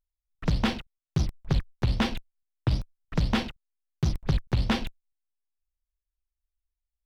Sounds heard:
scratching (performance technique), musical instrument, music